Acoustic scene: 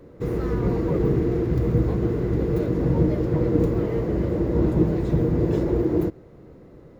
subway